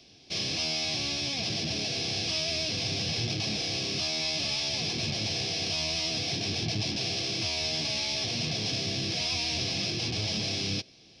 THESE LOOPS ARE 140 BPM AND MAY NEED TO BE SHAVED AT THE BEGINING AND END OF EACH LOOP I LEFT A LITTLE THERE SO YOU CAN ADJUST TO A SLIGHTLY DIFFERENT BPM SOME OF THEM ARE 2 PART LOOPS MEANT TO BE PLAYED SIDE BY SIDE, THEY ARE MONO SO U NEED TO CREATE DUAL CHANNEL FOR STEREO AND TO HAVE BETTER SEPERATION I SUGGEST OFFSET 1/64 HAVE FUN PEACE THE REVEREND
rythum, groove, heavy, rythem, hardcore, metal, loops, rock, guitar, thrash